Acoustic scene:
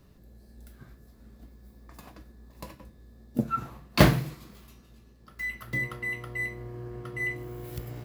kitchen